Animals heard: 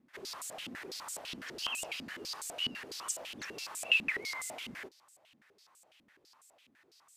Blue-naped Mousebird